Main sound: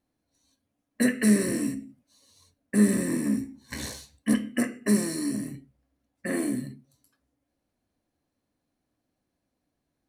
throat clearing